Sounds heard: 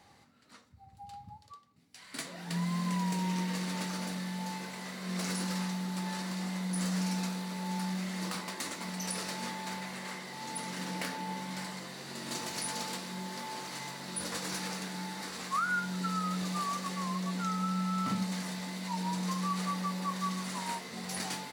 footsteps, vacuum cleaner